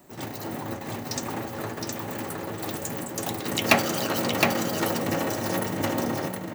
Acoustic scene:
restroom